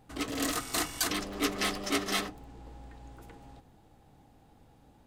slide printer
After the operator has made the slides they are then put through a printer to add any needed information such as numbering or photographer name, etc.
foley, historic, dot-matrix, printer, machine, camera, photography, whirr, raw, sample, click, shutter, sound-museum, bluemoon